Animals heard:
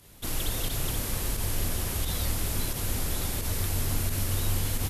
Hawaii Amakihi